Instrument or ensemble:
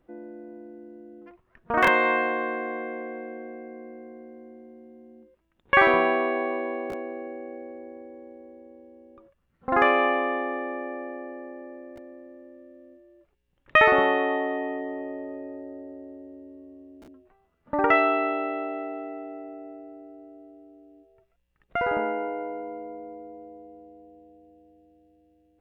electric guitar